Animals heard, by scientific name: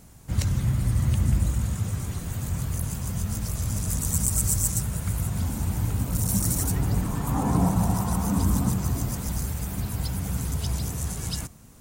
Pseudochorthippus parallelus